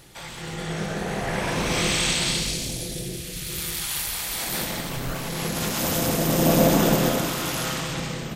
technogenic noise/hum (3/3) [synthesis]
a small, complex, dynamic drone created by automating the parameters of a free synthesizer for trance music (alpha plas t-forse)
is one of three samples
abstract, cyber-punk, drone, entropy, evil, freaky, fx, gore, horror, infernal, lava, mixed, overdose, plasma, rock-formation, rude, scattered, strange, stream, weird